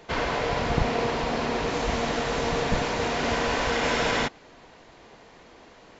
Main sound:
fan